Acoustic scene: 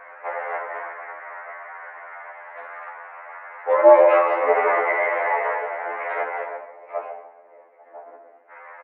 elevator